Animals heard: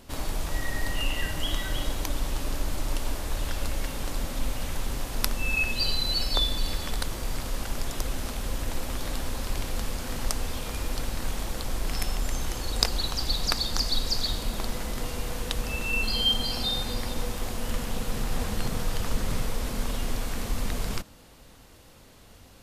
Hermit Thrush, Ovenbird